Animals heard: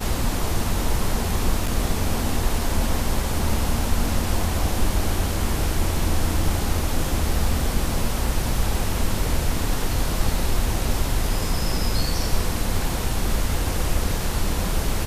Black-throated Green Warbler